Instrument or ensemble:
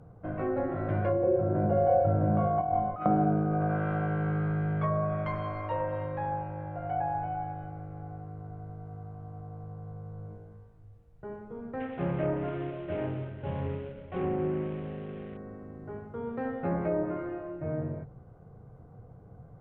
solo piano